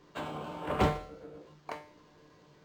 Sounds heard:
wardrobe drawer open close